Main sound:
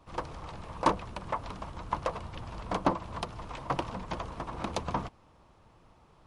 rain